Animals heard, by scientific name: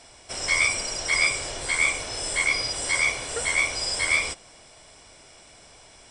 Boana albomarginata